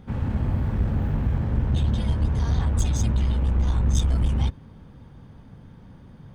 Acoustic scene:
car